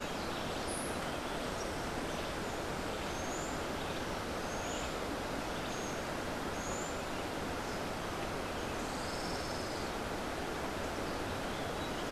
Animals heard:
Buff-throated Saltator, Olivaceous Woodcreeper